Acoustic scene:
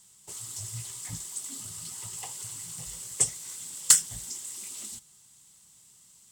kitchen